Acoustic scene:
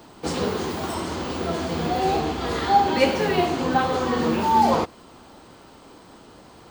cafe